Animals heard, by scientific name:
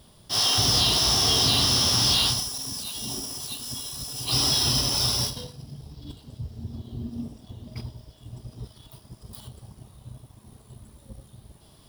Neotibicen pruinosus